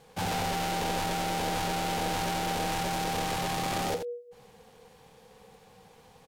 Another distorted drone sound.
robotic, distorted, machine, drone, mechanical, factory, machinery, industrial, robot